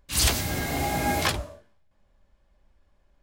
SCI FI DOOR
Sound design that i made for a video game,layered a bunch of sounds and processed them to create an impactful sci-fi sound. this one is a spaceship door opening.
door, futuristic, fx, Sci-Fi, space, space-ship, unreal